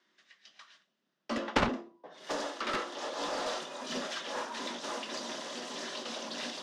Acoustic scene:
kitchen